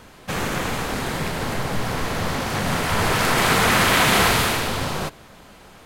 Beach Waves - Medium Distance
I recorded some beach waves at a beach in Florida at a medium distance with my Tascam DR-05.
waves, shore, beach, close, distance, seashore